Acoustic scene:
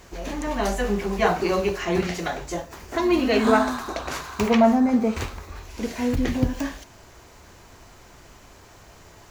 crowded indoor